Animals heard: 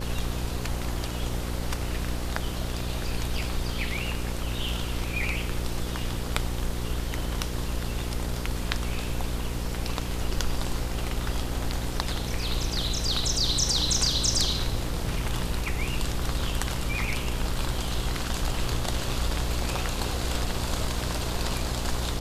Ovenbird, Scarlet Tanager